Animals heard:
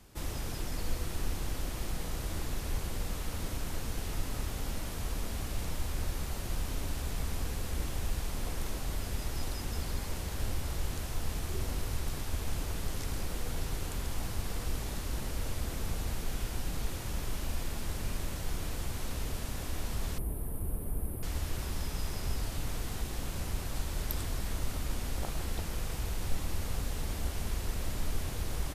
Red-breasted Nuthatch, Yellow-rumped Warbler